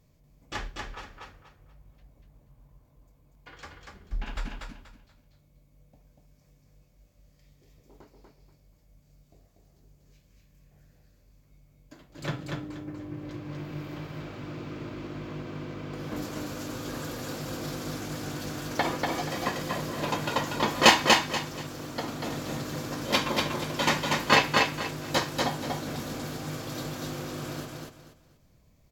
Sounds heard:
cutlery dishes, door open close, microwave, running water